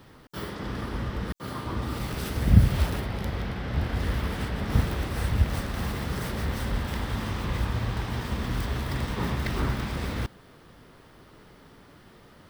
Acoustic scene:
residential area